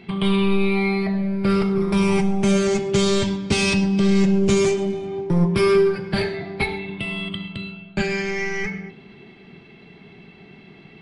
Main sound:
guitar